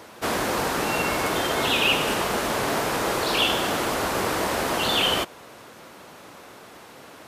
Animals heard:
Hermit Thrush, Red-eyed Vireo